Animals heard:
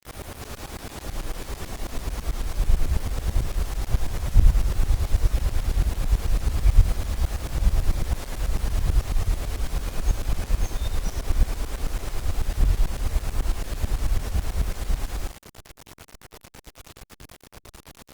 Red-winged Blackbird, Song Sparrow